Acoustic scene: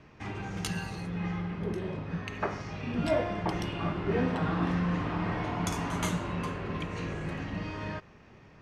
restaurant